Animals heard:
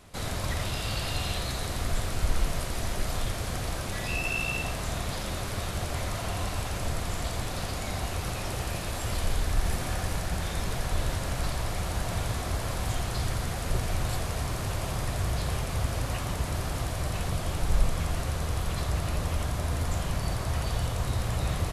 Red-winged Blackbird